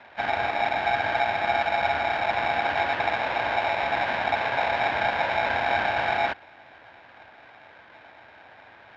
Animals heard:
unidentified bird